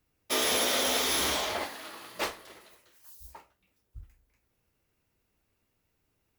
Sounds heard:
vacuum cleaner